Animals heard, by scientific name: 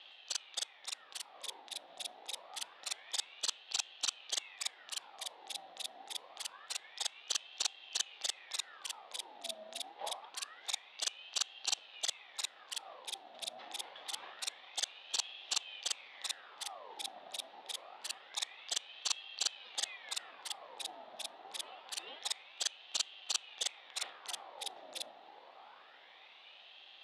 Platycleis intermedia